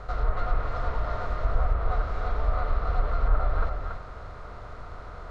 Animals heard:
Canada Goose